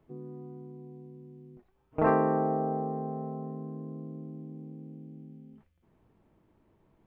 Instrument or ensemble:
electric guitar